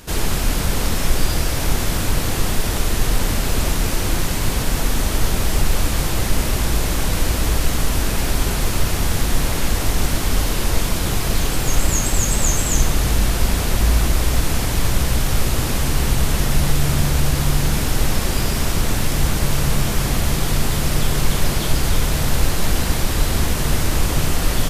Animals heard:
Black-and-white Warbler, Black-throated Green Warbler, Ovenbird